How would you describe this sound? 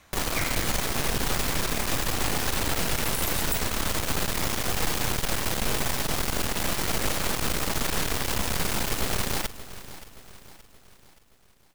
A murder of crows chatting in the trees - winter day